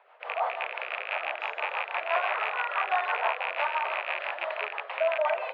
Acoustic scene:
crowded indoor